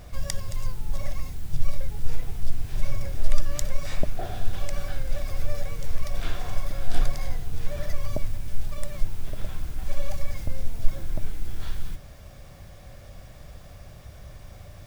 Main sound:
mosquito